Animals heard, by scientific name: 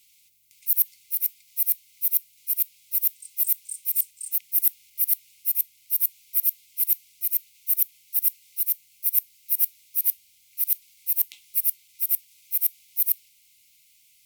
Platycleis intermedia